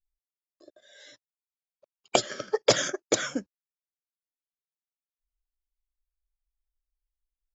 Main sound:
cough